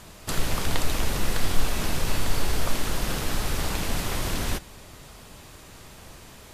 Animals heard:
Black-throated Green Warbler